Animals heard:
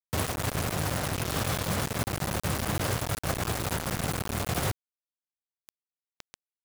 Red-winged Blackbird